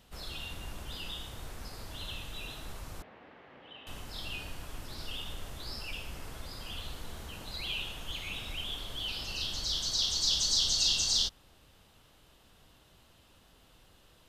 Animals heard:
Black-throated Green Warbler, Ovenbird, Red-eyed Vireo, Scarlet Tanager